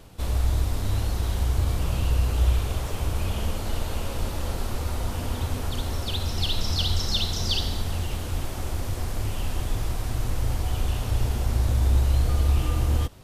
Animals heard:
Eastern Wood pewee, Ovenbird, Red-eyed Vireo, Scarlet Tanager